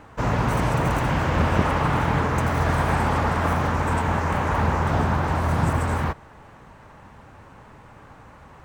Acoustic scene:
street